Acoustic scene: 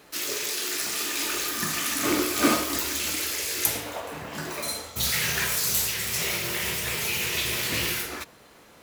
restroom